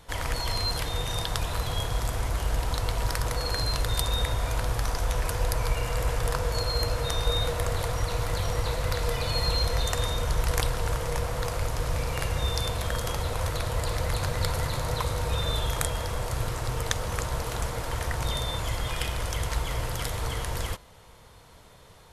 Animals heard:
Black-capped Chickadee, Northern Cardinal, Wood Thrush